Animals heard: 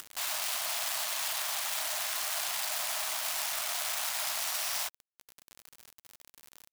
Black-throated Green Warbler, Mourning Dove, Ovenbird